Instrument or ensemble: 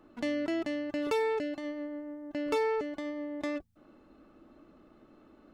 acoustic guitar